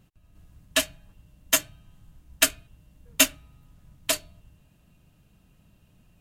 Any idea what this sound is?
Clock ticking
Selection of old clocks. all recorded in our own studio. Recording date december 2010
ambience, antique, clock, clockwork, grandfather-clock, loopable, mechanical, mechanism, old, pendulum, ticking, ticks, toy, wind-up